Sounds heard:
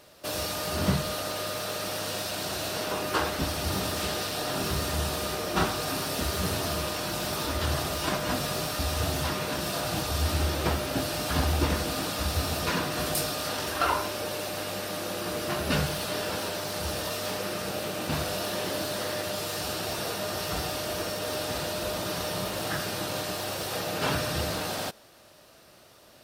vacuum cleaner